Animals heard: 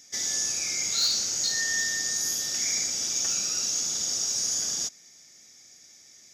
Cinereous Tinamou